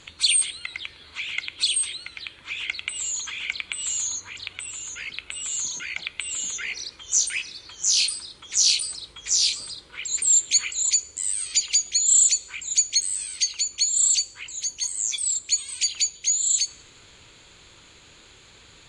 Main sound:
bird chirp